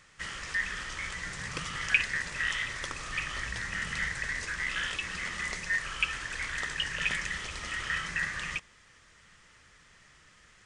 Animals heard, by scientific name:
Boana bischoffi, Scinax perereca, Sphaenorhynchus surdus